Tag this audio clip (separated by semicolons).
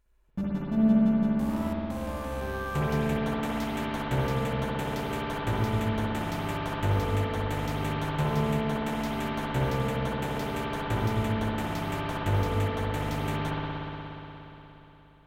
game; music; 8bit; chiptune; melody; retro; rhythmic; soundtrack; atmosphere; electronic; background; loop